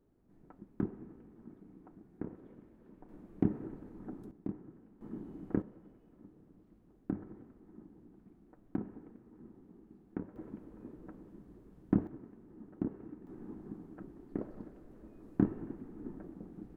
Fireworks in the distance.